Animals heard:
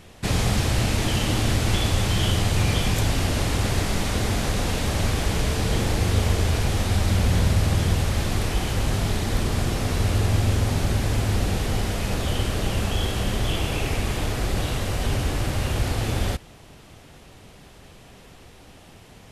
Scarlet Tanager